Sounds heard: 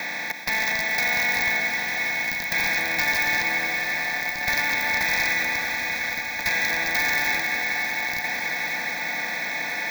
electric guitar, guitar, plucked string instrument, musical instrument, music